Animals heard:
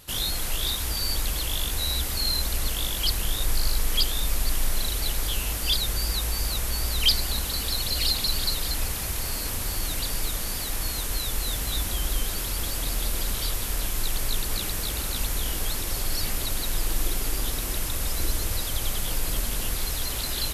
Eurasian Skylark, Hawaii Amakihi